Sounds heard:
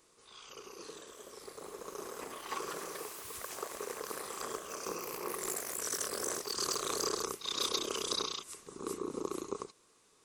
purr, cat, domestic animals and pets, animal